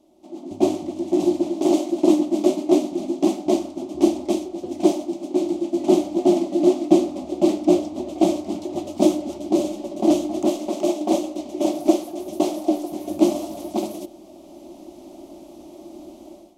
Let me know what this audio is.
Arreglos para batería de Samba :: Arrangements for samba drums
Fragmentos del taller "Arreglos especiales para batería de samba" de Giuliano Lucarini, en el encuentro de batucadas del festival GreDrums en Casavieja.
Sonido de tambores y de voces intentando llevar un ritmo, comentarios del profesor.
Fragments of the workshop "Special arrangements for samba drums" by Giuliano Lucarini, at the meeting of batucadas within GreDrums festival in Casavieja.
Sound of drums and voices trying to keep rhythm, teacher comments.
Microphones: Sennheiser MKE 400 + ZOOM H2
batucada, Casavieja, drums, instrumentos, percussion, samba, Spain, tambores